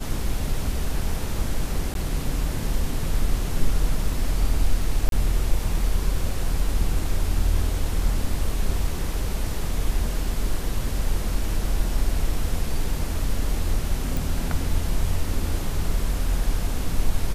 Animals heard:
Black-throated Green Warbler